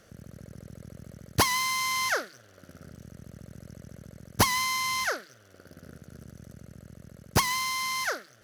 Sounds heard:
drill, power tool, tools